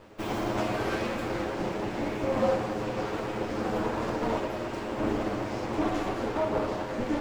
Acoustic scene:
crowded indoor